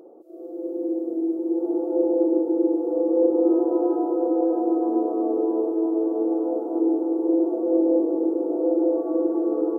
Patch #?? - This version is diluted with reverb. Abstract. >> Part of a set of New Age synths, all made with AnologX Virtual Piano.
synth, loop, new-age, sad, ambient